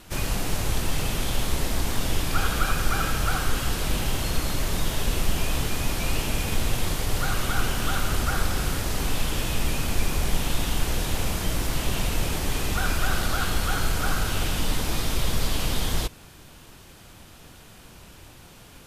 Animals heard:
American Crow, Black-throated Green Warbler, Ovenbird, Red-eyed Vireo, Tufted Titmouse